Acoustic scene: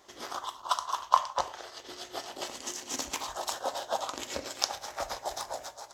restroom